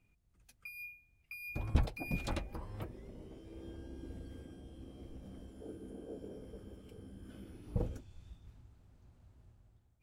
opening tailgate
sound of autmatic minivan tailgate opening